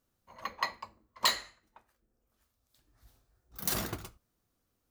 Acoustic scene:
kitchen